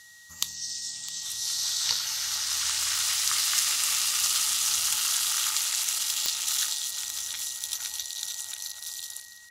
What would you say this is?
Opening soda can
a recording of me opening a soda can including the fizzing
Recorded with Sony HDR PJ260V then edited using Audacity